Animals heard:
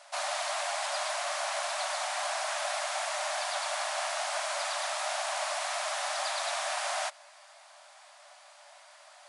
American Goldfinch